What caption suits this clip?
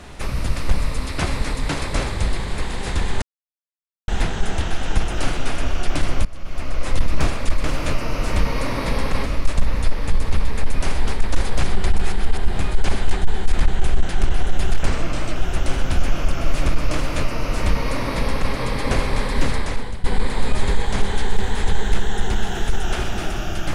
caveman stomp
this was put together with sounds from ambienza and blupon73 for a soundshoots theme "Cave"
ambienza, blupon73, cave, dark, remix